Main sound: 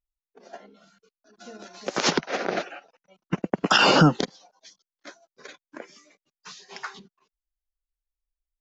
cough